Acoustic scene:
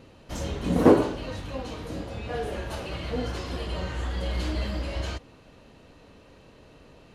cafe